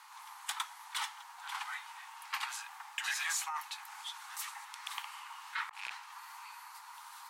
Its a window closing from open position, this is designed to mask a car door closing.
closing, glas, glass, wind, window